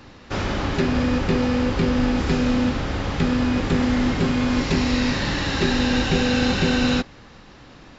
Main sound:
slide rail